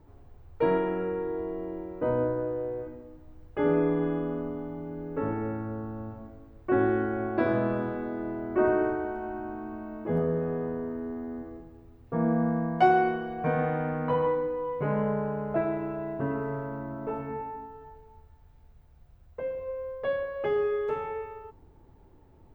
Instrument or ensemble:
solo piano